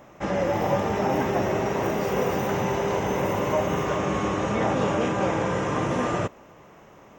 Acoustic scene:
subway